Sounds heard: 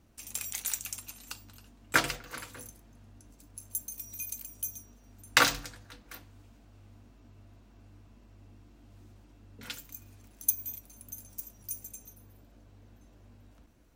keychain